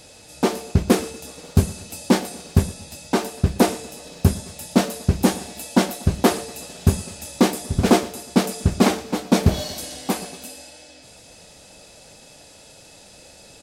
Drums Funk Groove 4 Drumroll Ride
Funky, groovy drum beat I recorded at home. Some drumrolls and ride too.
Recorded with Presonus Firebox & Samson C01.
break, drum, drumbreak, drumroll, drums, funk, funky, groove, groovy, hip, hip-hop, hiphop, hop, loop, rhythm, rnb, roll, soul